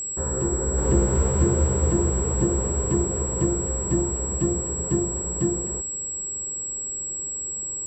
Orchestral Suspense Loop 1
Free!
120 bpm loop. Suspenseful and dramatic.
Horror, Spooky, Movie, Travel, Orchestral, Ambient, Scary, Music, Free, Atmosphere, Thriller, Passing, Chase, Being-Followed, Drone, Cluster, Snooping, Cinematic